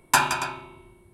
steel bench hit.8
One school steel bench one drumstick and h4n zoom.